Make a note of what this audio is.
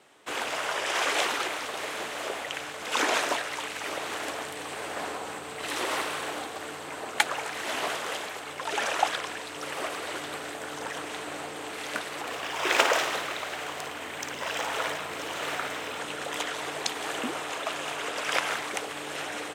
OhioRivermp3WavesGolcondaJuly28th2018
A typical summer soundscape on the bank of the Ohio River in southern Illinois. The low, drone of a huge barge can been heard. Also, the higher-frequency insects are also heard from time to time.
Sound recorded on Saturday July 28th, 2018 at 2:00PM using the Sound Devices 702 and the Audio Technica BP4025 stereo microphone.
River, Summer, Splash, Water